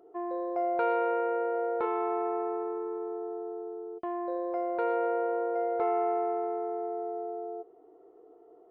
Song3 RHODES Fa 4:4 120bpms
Fa, blues, beat, HearHear, Chord, loop